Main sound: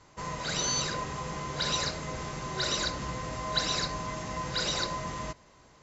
slide rail